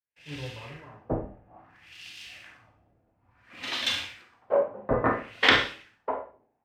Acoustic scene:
kitchen